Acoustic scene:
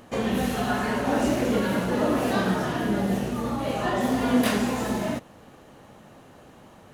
crowded indoor